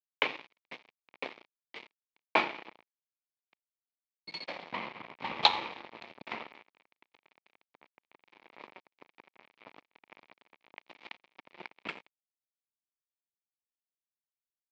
Walking up inside an office stairway
Door to stairwell opens and closes and someone walks up two sets of stairs, the first one slighty faster than the second. Then another door is opened and the walker enters an office where music is playing very softly and there's a bit of an office din. The office portion can also sound like entering a hotel lobby or outer waiting area of a symphony orchestra concert.
The stairwell is concrete and metal. It's very echo-y.
Recorded on a Samsung Galaxy S3